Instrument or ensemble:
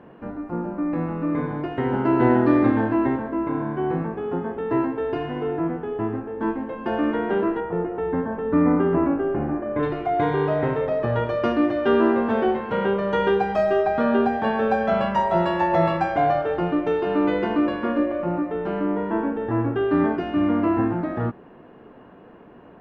solo piano